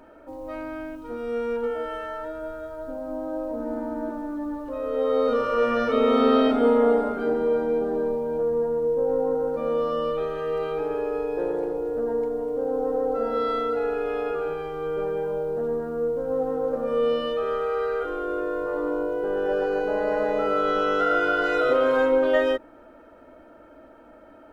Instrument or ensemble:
wind octet